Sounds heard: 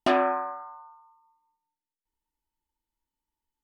snare drum, drum, percussion, musical instrument, music